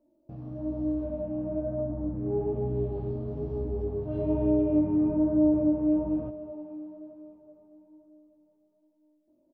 A sample from a song that becomes manipulation by pitch bend